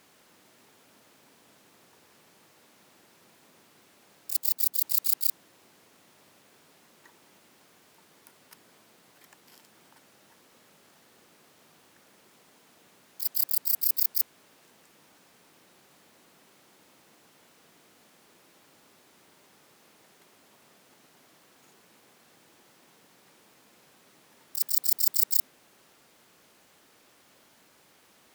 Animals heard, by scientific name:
Modestana ebneri